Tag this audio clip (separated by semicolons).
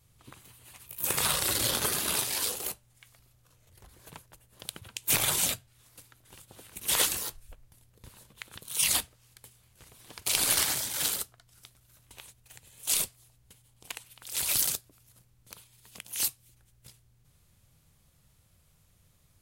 Ripping; Paper; thin; Rip